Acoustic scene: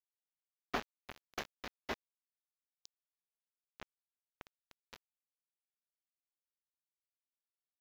cafe